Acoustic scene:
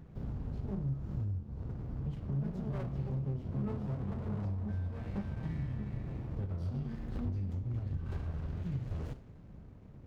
elevator